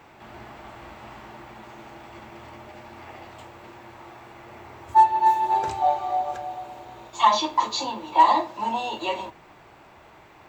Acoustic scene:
elevator